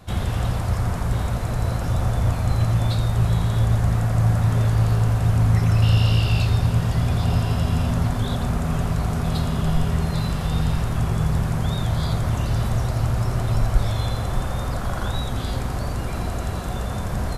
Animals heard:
American Goldfinch, Common Grackle, Eastern Phoebe, Red-winged Blackbird